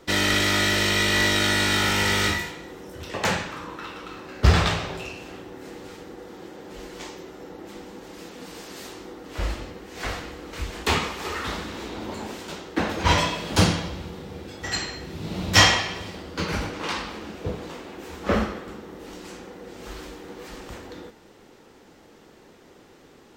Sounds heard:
coffee machine, cutlery dishes, door open close, footsteps